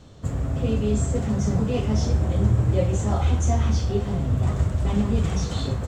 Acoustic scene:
bus